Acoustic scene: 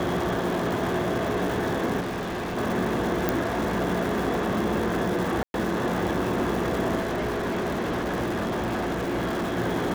subway